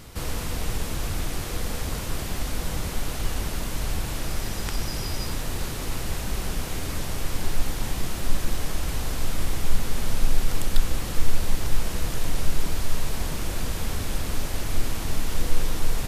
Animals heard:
Mourning Dove, Yellow-rumped Warbler